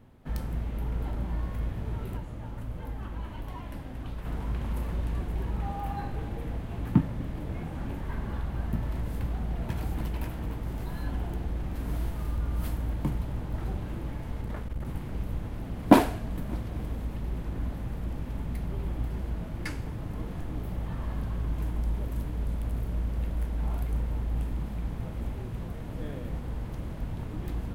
0367 Ambience Namsan Tower
Ambience in Namsan Tower. Geographical center of Seoul.
20120713
field-recording, korea, seoul, people, ambience